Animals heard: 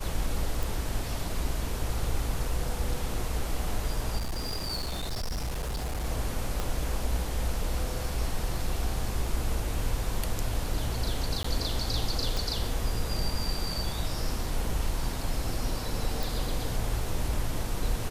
American Goldfinch, Black-throated Green Warbler, Ovenbird